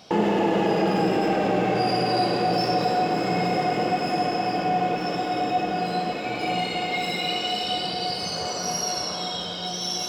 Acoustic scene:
subway station